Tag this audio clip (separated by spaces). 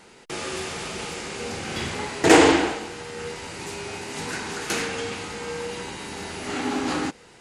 door garage opening